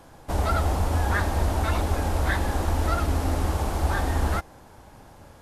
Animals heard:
Snow Goose